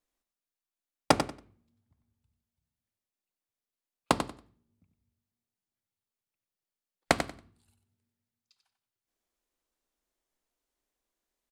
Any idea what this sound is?
Wood - Wood on wood 4 stereo
Tree stump hit four times with a wooden mallet.